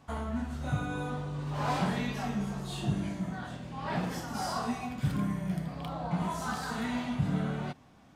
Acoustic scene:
cafe